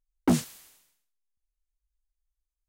Punchy Snare 1
I guess you could call it punchy. I used a basic snare with a little white noise, a high pitched punchy tom, and a little white noise. I EQ'd the snare and tom to 200Hz at around the 6db range.
punchy, snare